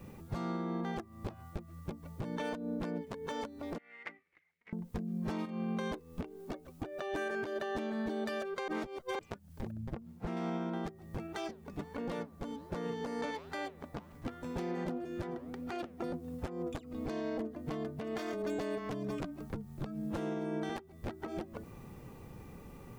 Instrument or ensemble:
acoustic guitar